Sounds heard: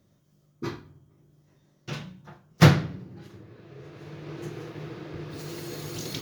microwave, running water